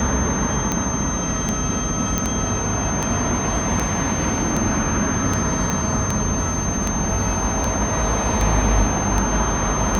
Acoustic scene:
residential area